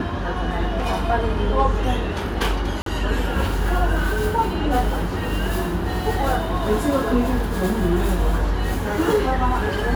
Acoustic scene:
restaurant